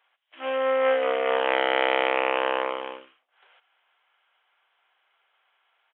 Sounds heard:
wind instrument and woodwind instrument, musical instrument, music